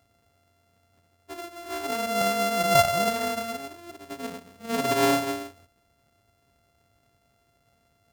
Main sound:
sigh